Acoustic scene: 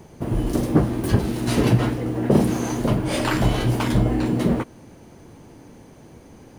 cafe